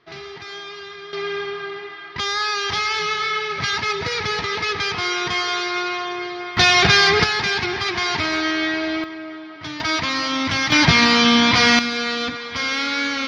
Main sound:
guitar